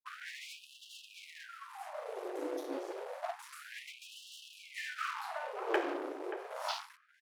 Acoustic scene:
crowded indoor